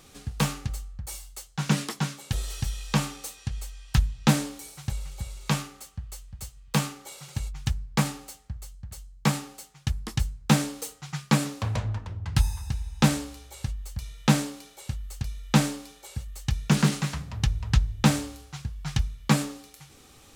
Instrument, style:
drum kit, rock